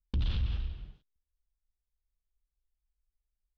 A pounding noise. From the creator of "Gears Of Destruction".
crash, industrial, machine, mechanical, pounding, smash